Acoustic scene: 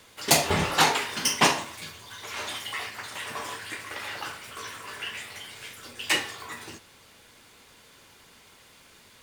restroom